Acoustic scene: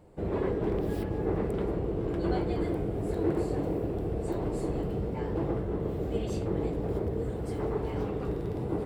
subway